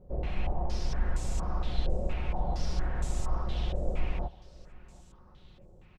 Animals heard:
Red-eyed Vireo, Winter Wren